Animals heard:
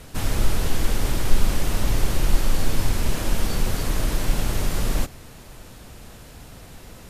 Black-and-white Warbler